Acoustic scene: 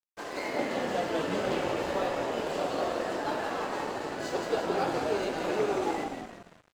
restaurant